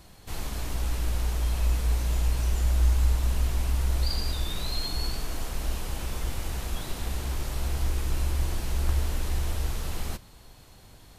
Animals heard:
Blackburnian Warbler, Eastern Wood pewee